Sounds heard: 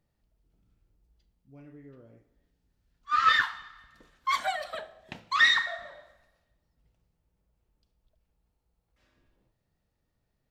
screaming, human voice